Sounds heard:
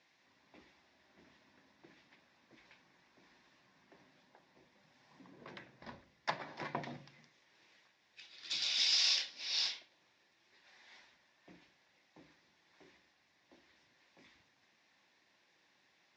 footsteps, window open close